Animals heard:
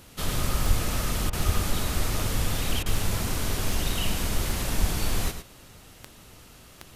Ovenbird, Red-eyed Vireo